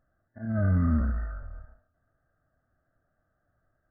Alien Cow 1
The large bovine slowly wanders past the intergalactic hero while it chews cud with all six of it's mouths. If this describes your sound needs you've found the perfect sound.
alien, animal, ethereal, future, futuristic, grunt, moo, noise, sci-fi, science-fiction, space, strange